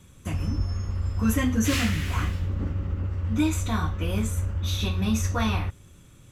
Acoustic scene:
bus